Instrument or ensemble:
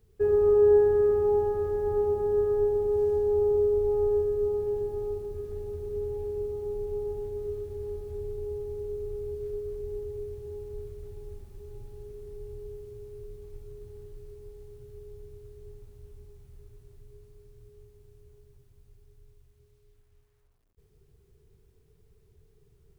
grand piano